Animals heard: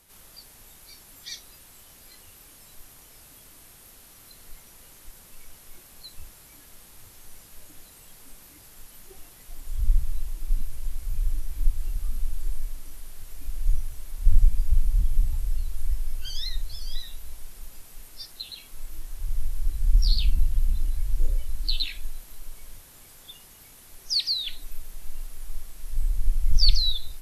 Eurasian Skylark, Hawaii Amakihi